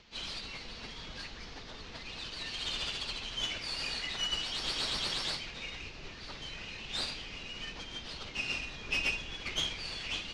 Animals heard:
Apapane, Hawaii Amakihi, Hawaii Creeper, Iiwi, Red-billed Leiothrix